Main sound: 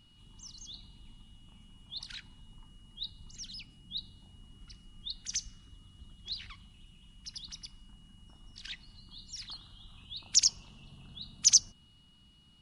bird chirp